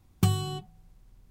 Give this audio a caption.
Plucked notes on a Yamaha Acoustic Guitar recorded with my faithful cheapo clip on condenser microphone (soon to be replaced). This will be the first in a new series of acoustic guitar chords. Check back for updates.
guitar, acoustic, finger-pick, pluck